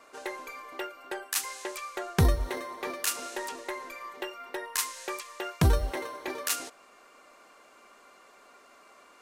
cgi tropical paradise loop
white sneakers hit the dance floor at a resort somewhere in Florida
dolphins, loop, music, paradise, seapunk, tropical